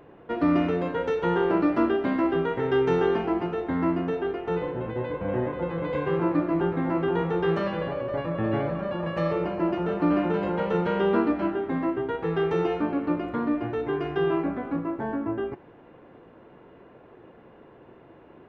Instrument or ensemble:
solo piano